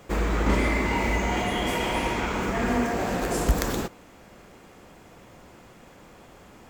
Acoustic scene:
subway station